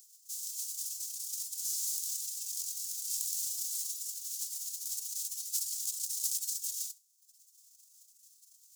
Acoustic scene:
bus